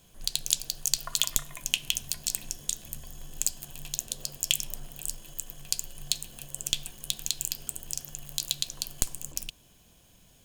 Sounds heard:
sink (filling or washing), domestic sounds and home sounds